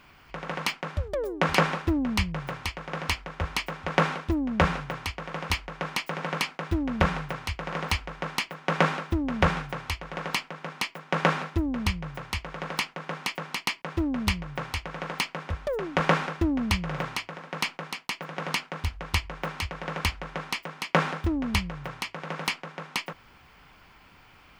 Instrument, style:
drum kit, neworleans